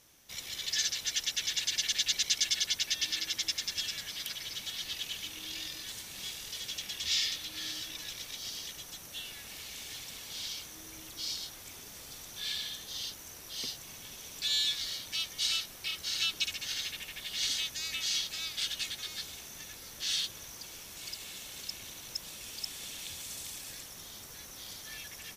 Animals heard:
Egyptian Goose